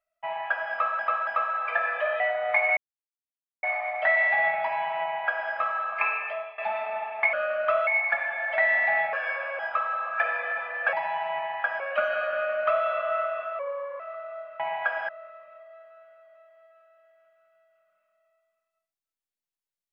Creepy Lullaby, A
I created a music box sampler and played an improvisation of Brahms' "Wiegenlied", used a megaphone plugin and added a bunch of reverberation to create this creepy aesthetic.
An example of how you might credit is by putting this in the description/credits:
Originally created on 26th November 2017 with Kontakt and Cubase.
box, brahms, childlike, evil, haunted, horror, spooky, Spooly